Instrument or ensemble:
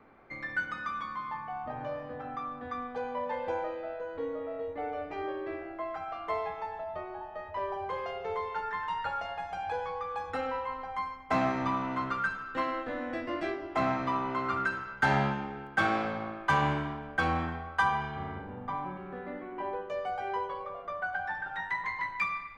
solo piano